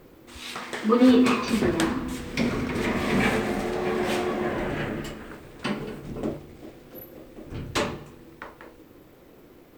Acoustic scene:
elevator